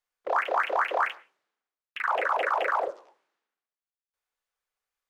arcade drops
just some funny noises made with water drops
used software: FL Studio 10
8bit, arcade, chip, drops, games, pacman, retro, video-games, water, weird